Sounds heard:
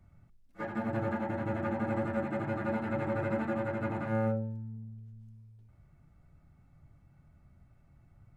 bowed string instrument, musical instrument, music